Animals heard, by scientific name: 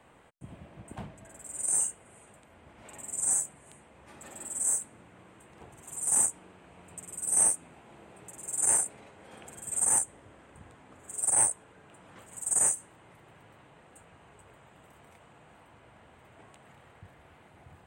Aleeta curvicosta